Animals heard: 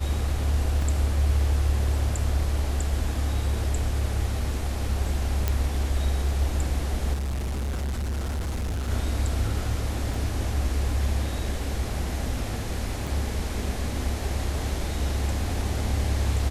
Eastern Wood-Pewee, unidentified bird